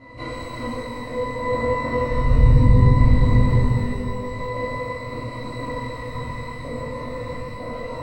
Walking up stairs
Walking up the stairs of a student apartment block, fairly quickly but not running. Bournemouth, UK
apartment, fast, quick, stairs, up, walk, walking